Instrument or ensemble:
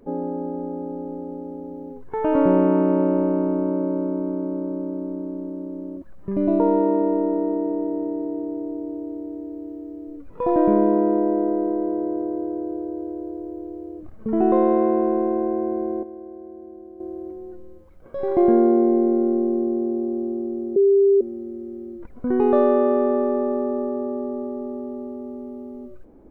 electric guitar